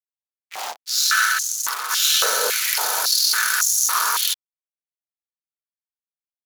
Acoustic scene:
restroom